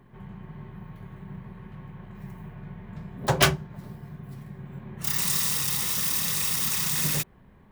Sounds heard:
door open close, running water